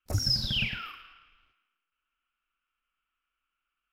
A sound I made for one of my games, that was used as a time travel sound effect.
If you use it, I'd be happy to know about it.